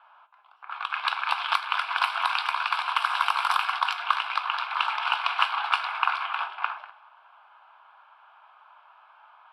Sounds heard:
applause, human group actions